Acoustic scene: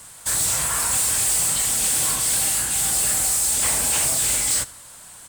kitchen